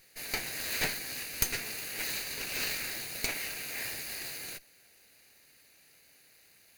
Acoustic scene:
kitchen